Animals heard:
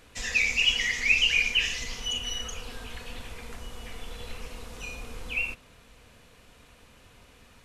Iiwi, Red-billed Leiothrix